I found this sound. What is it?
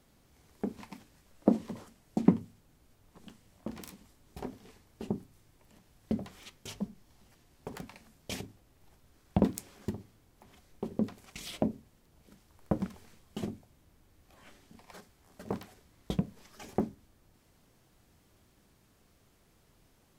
wood 16b trekkingshoes shuffle
Shuffling on a wooden floor: trekking shoes. Recorded with a ZOOM H2 in a basement of a house: a large wooden table placed on a carpet over concrete. Normalized with Audacity.
footsteps, steps